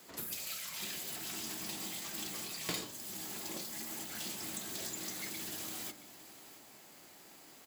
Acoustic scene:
kitchen